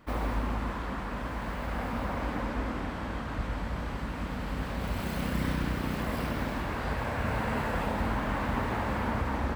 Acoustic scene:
street